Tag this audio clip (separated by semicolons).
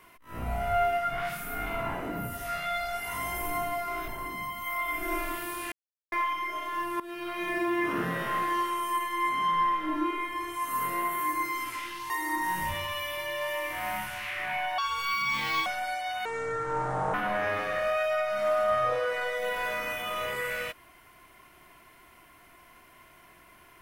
synthesized; blues; guitar; rock; psychedelic; time-stretched; Zebra; metal; electric